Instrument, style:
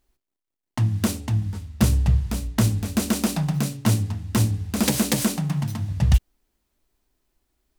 drum kit, rock